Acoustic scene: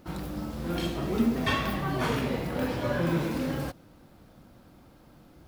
crowded indoor